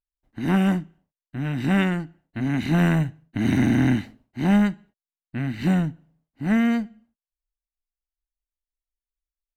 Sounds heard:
human voice